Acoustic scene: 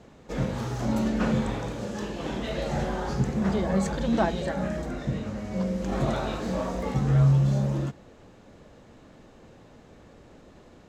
crowded indoor